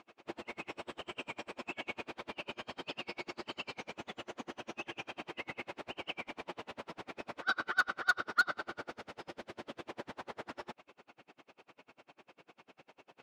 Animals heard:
American Crow, American Robin, Black-and-white Warbler, Chestnut-sided Warbler, Hairy Woodpecker